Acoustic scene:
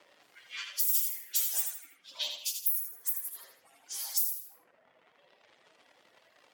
restroom